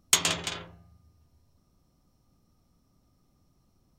throwing pebbles onto metal04
Contact mic on a large metal storage box. Dropping handfuls of pebbles onto the box.
clack, clacking, contact-mic, gravel, impact, metal, metallic, pebble, pebbles, percussion, percussive, piezo, rocks, rubble, stone, stones, tap, tapping